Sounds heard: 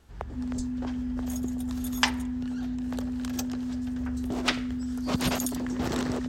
keychain